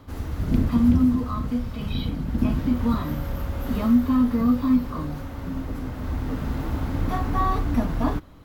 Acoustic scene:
bus